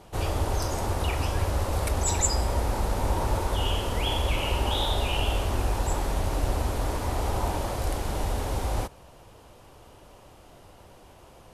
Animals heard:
Scarlet Tanager, unidentified bird